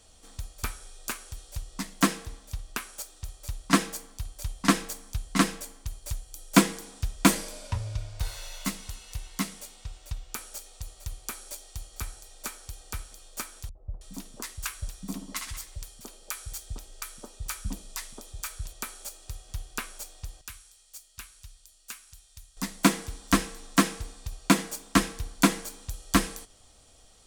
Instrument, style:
drum kit, latin